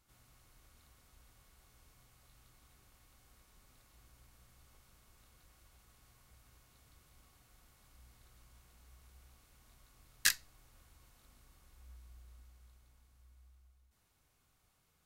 the sound of me switching on my MOTU traveler mkIII audio interface; the first click is switching on, the second is the sound of the unit activating.
audio-interface, click, electronics, field-recording, soundcard, switch